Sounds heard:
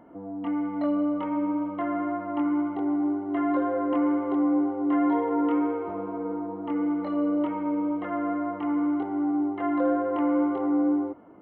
piano, keyboard (musical), musical instrument, music